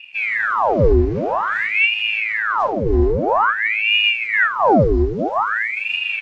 Queneau Grince Chaise Table 02
frottement grincement d'une chaise sur le sol